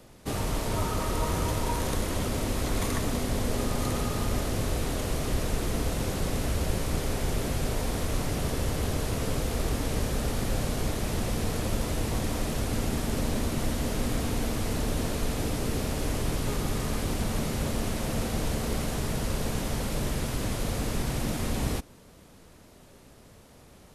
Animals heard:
Canada Goose